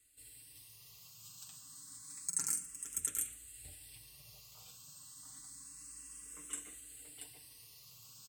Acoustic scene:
kitchen